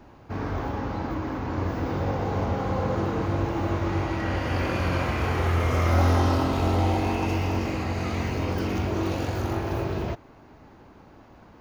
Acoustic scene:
street